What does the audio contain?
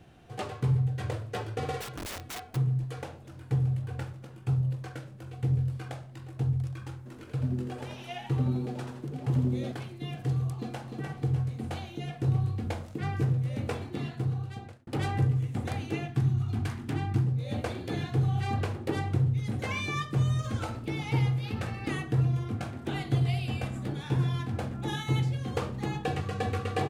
Settouna Show 2
2014/11/25 - Cairo, Egypt
Music show at the Egyptian Center for Art and Culture : Makan.
Saudian music.
ORTF Couple with windscreen